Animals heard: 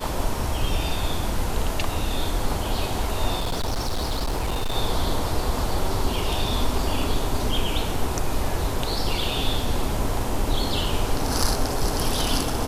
American Redstart, Blue Jay, Ovenbird, Red-eyed Vireo